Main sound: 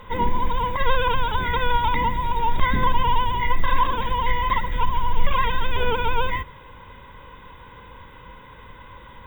mosquito